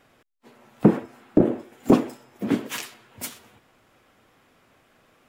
These are boots recorded on set as part of the production tracks.